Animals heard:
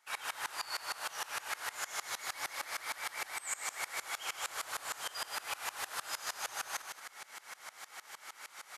Northern Cardinal, unidentified bird